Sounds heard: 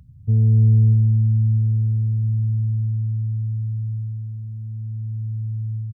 bass guitar, guitar, plucked string instrument, musical instrument, music